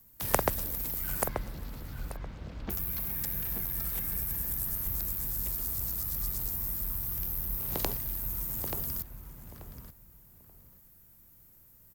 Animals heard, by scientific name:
Roeseliana roeselii